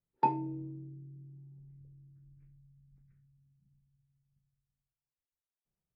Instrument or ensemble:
kalimba